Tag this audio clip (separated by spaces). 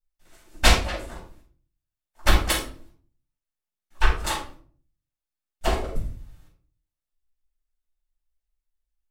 paper book thud carpet drop